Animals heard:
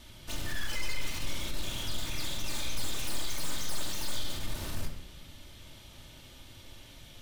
Ovenbird, Rose-breasted Grosbeak, Wood Thrush